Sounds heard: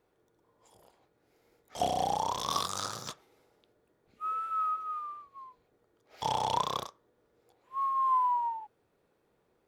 breathing, respiratory sounds